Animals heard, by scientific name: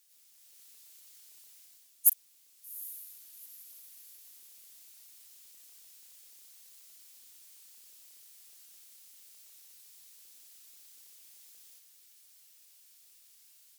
Steropleurus andalusius